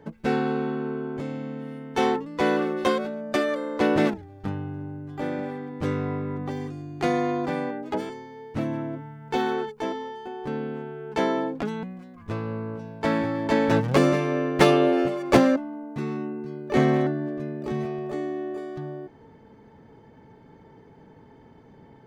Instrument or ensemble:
acoustic guitar